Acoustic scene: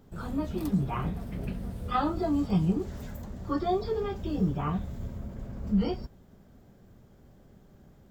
bus